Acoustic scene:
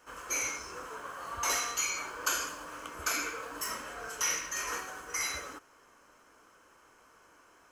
cafe